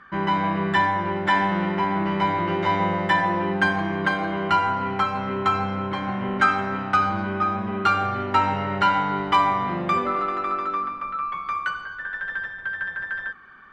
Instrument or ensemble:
solo piano